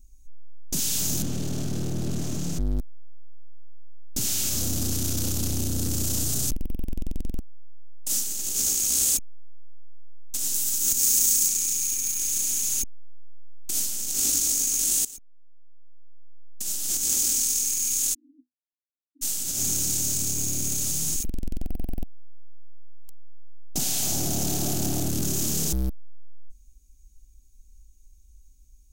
[LOUD!!!] Transmissions
CAUTION! THIS SOUND IS EXTREMELY LOUD !!!
A simulation of some radio interference. has some interesting harmonics and vibrating resonances.
amplified, distortion, drone, effect, Extreme, high, impact, interference, LOUD, noise, pa, powerful, radio, rough, sound, transmission